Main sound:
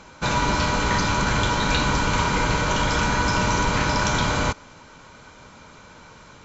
pump